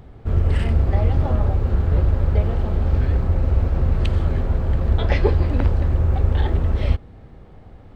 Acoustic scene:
bus